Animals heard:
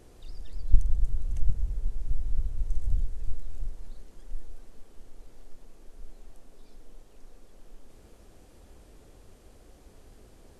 Hawaii Amakihi